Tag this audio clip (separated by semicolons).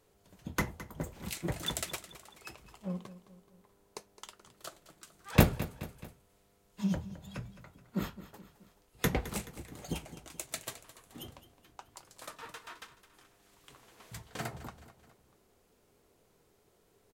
close; door; fridge; kitchen; old; open